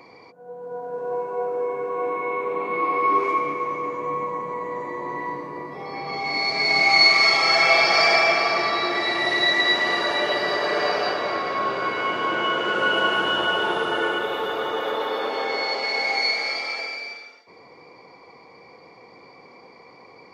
Atmospheric Seq 1
A mysterious sequence good for Sci-Fi movies. Sample generated via computer synthesis.